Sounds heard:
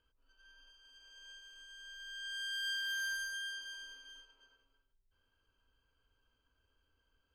bowed string instrument, musical instrument, music